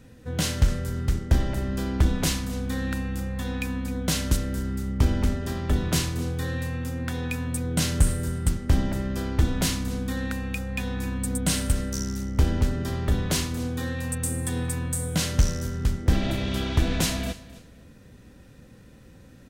Float and Fly
A slow moving, atmospheric instrumental, good for an outro
science, fly, piano, tech, atmospheric, float, synth, technology, outro, guitar, slow